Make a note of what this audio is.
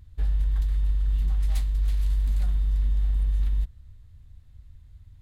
Blackfriars - Announcement the station is closed